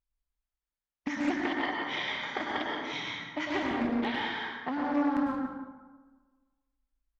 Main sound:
laughter